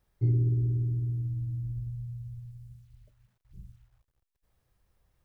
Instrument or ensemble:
kalimba